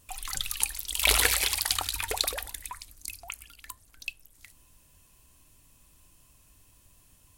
Squeezing sponge into bucket of water
Squeezing a sponge into a plastic bucket water. Recorded with a Zoom H4n